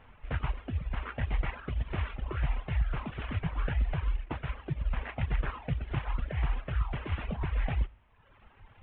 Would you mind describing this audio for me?
Made with Caustic OSX. Just a random drum loop. Can be used for dubstep.